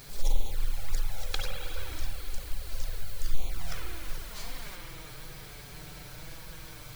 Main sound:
mosquito